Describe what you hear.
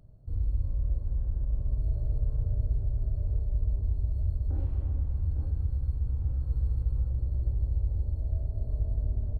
Atmosphere - Horror 2 (Loop)
A little horror-atmo i made with cubase 7. If you wanna use it for your work just notice me in the credits. So have fun with it.
16bit, Ambient, atmo, atmossphere, background, black, cold, creepy, dark, deep, dissonant, far, game, halion, horrific, Horror, loop, movie, moving, noise, rumble, sfx, sounddesign, soundscape, terrific, terror, wave